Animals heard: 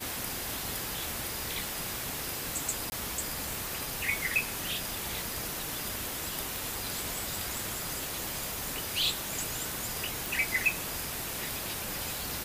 Common Bulbul, Red-cheeked Cordonbleu, Red-rumped Swallow